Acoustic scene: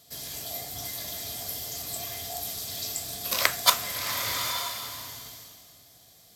kitchen